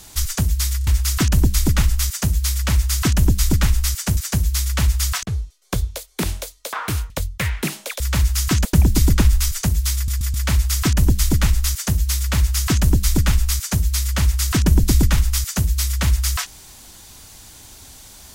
Music loop
loop, soundtrack